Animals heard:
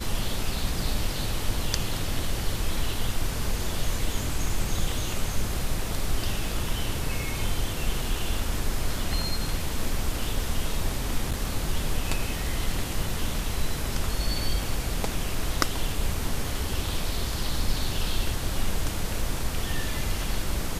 American Robin, Black-and-white Warbler, Blue Jay, Ovenbird, Red-eyed Vireo, Wood Thrush